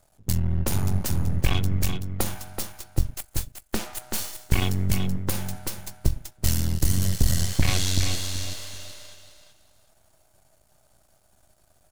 13 main mix cD
Modern Roots Reggae 13 078 Gbmin Samples